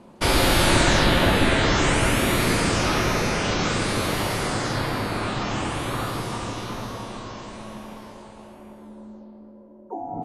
Horror sounds 2
This sound is a second set of darker atonal horror pads / stabs.